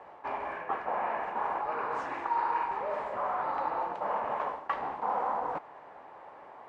zoo accidentalwalking
Walking through the Miami Metro Zoo with Olympus DS-40 amd Sony ECMDS70P. Recorder runs in my pocket as we make our way back to the exit.
zoo, field-recording, animals